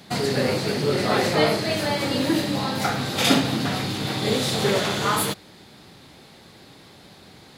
Coffee Shop Ambiance
Sitting in a coffee shop (inside a book store).
ambiance, binaural, coffee-shop, espresso, field-recording